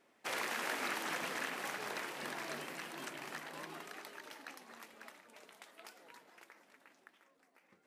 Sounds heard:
applause, cheering, human group actions